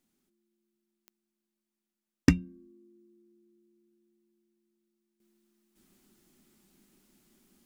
hit - metallic resonant
Hitting the base of the microphone stand.
If you want to tell me you've used something I've uploaded, that would be cool. Even better if you want to share a link to it. It's neither expected, nor required.
metallic, resonant, percussion, hit